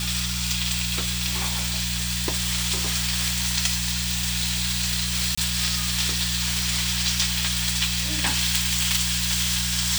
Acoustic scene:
kitchen